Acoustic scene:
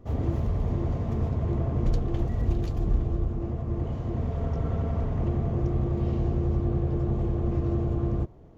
car